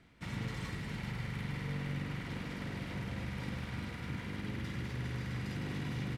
Construction site sounds COMPRESSOR
Sounds of the construction site. Compressing the ground for the concrete.
ground, building, hammer, work, construction, compressor, compressing, field-recording, hammering, constructing, street, gravel, builder, site